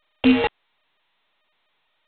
Square sound with square-shaped LFO modulating filter frequency.
filter, key, square